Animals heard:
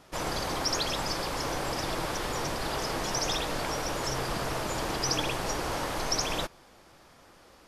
Cabanis's Wren